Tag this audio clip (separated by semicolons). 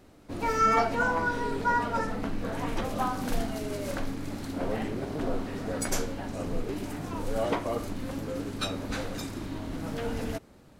cafe; canteen; chatting; china; dining; dish; dishes; food; interior; people; plates; porcelain; restaurant; serving; tableware; talking